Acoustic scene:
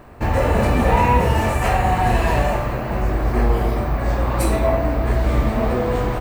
cafe